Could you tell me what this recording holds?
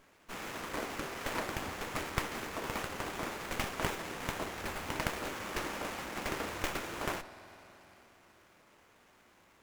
Kolkata, India, medium rain falling on Fiber Roof at midnight.
Recorded with Zoom H4N.